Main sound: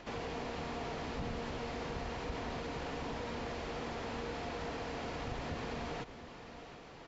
fan